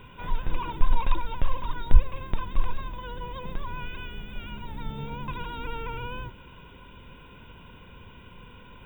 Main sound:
mosquito